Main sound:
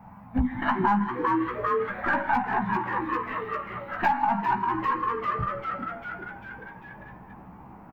laughter